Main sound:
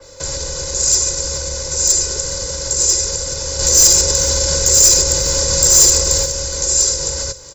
slide rail